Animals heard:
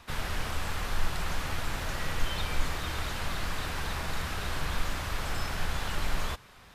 Hermit Thrush